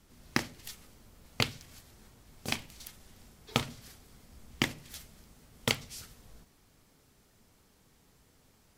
ceramic 04a sandals walk
Walking on ceramic tiles: sandals. Recorded with a ZOOM H2 in a bathroom of a house, normalized with Audacity.